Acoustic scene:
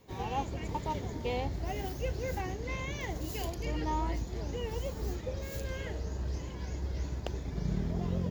residential area